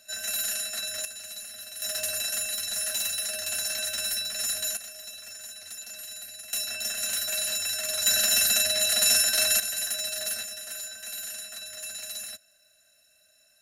A stereo recording of a fire alarm cut to loop. Rode NT-4 > FEL battery pre-amp > Zoom H2 line in.
bell, ding, fire-alarm, loop, ring, stereo, xy